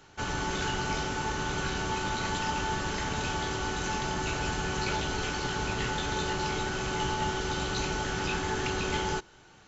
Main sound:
pump